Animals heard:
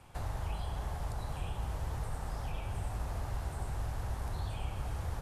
Gray Catbird, Red-eyed Vireo